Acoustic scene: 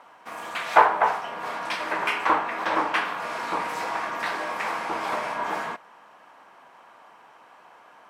restroom